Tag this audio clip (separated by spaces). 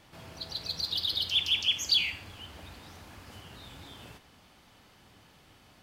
singing birds mountain chirping church-bells